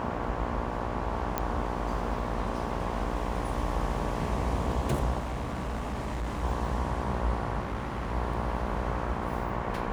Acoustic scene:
elevator